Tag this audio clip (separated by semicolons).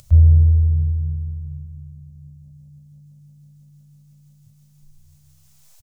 velocity; 1-shot; tom; drum